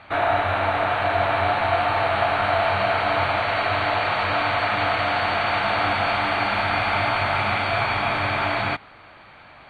Ambience 11. Part of a collection of synthetic drones and atmospheres.
ambient, atmosphere, drone